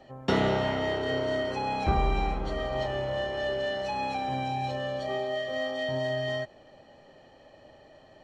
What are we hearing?
Dulcet flute - Music track
Dulcet flute.
Synths:Ableton live,Kontakt.